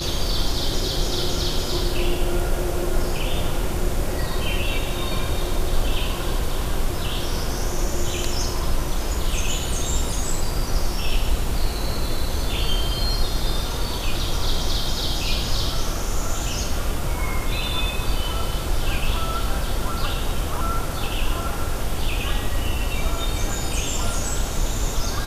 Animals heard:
Blackburnian Warbler, Canada Geese, Hermit Thrush, Northern Parula, Ovenbird, Red-eyed Vireo, Winter Wren